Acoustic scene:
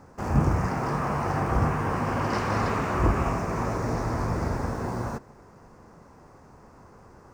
street